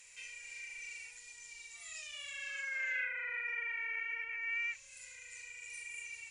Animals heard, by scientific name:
Physalaemus albonotatus